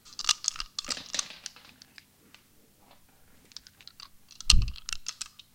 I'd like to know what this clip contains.
Nutshake DRY
This is me shaking 5 hazelnuts in my hands. Sounds a bit like dice. There is a processed version of this raw recording as well.
hand, nut, percussion, hazelnut, dry, hands, dice, nuts, shake